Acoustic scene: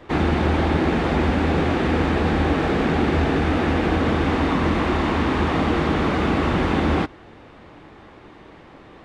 subway